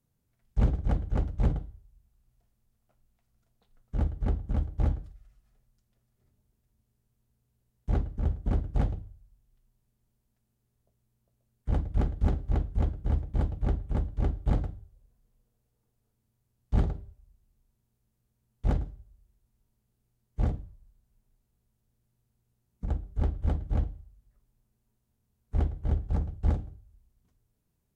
door pounding
door, sounds